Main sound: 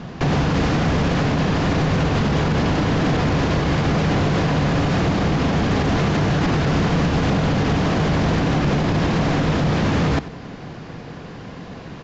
fan